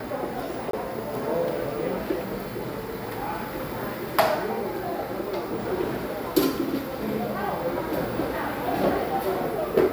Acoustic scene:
cafe